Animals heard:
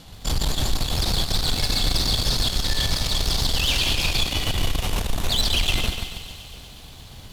Black-capped Chickadee, Hairy Woodpecker, Ovenbird, Red-eyed Vireo, Wood Thrush